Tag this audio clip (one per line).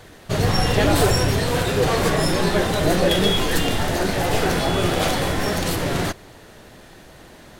ambience
audiorecorder
busy
delhi
field-recording
h1
horn
noise
olddelhi
people
zoom